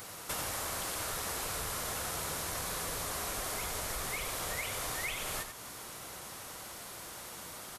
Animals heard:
Northern Cardinal